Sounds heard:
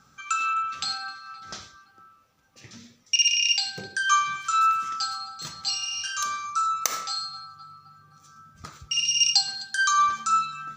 light switch, phone ringing